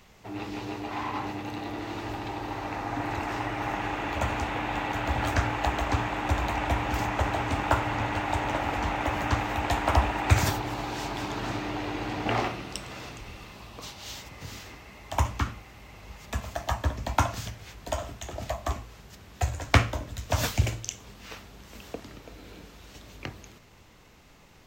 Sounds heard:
keyboard typing